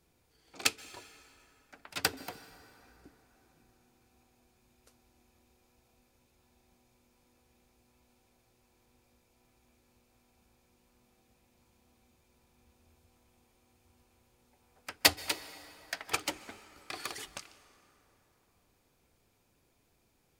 Cassette tape player 1 cassetera
Cassette player foley, buttons and playback. Recorded with DR40 and RODE NTG1 from a 2000s era AIWA portable stereo.
sfx, tape, foley, cassette, player